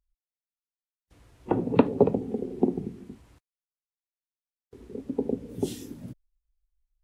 Rolling Ball Wood Floor - Various
A metal ball rolling across a wooden floor at various speeds.
wood, metal, roll, rolling, labyrinth, ball, foley, floor